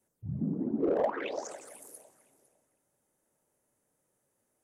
HITS & DRONES 14
Sound, broadcasting, Fx